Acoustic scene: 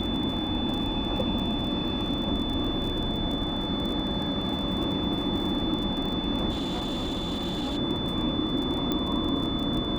subway